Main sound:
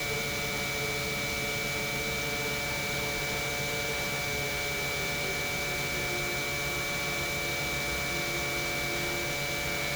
pump